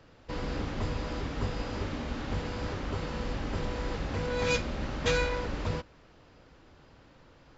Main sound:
slide rail